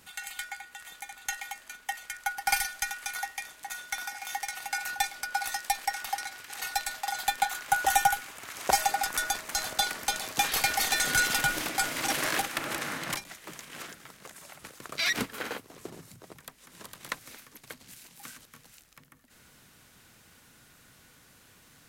Pororeki ja kello, tulo / Reindeer, sledge, sleigh-bell, approaching at a trot in a frost with the bell clanging, stopping, big freeze
Poro ja reki lähestyy ravia ja pysähtyy kohdalle kovassa pakkasessa kello soiden.
Paikka/Place: Suomi / Finland / Inari, Lisma
Aika/Date: 13.01.1977
Aisakello, Christmas, Field-Recording, Finland, Finnish-Broadcasting-Company, Freeze, Frost, Joulu, Lapland, Lappi, Lumi, Pakkanen, Sleigh-Bell, Snow, Soundfx, Suomi, Talvi, Tehosteet, Winter, Yle, Yleisradio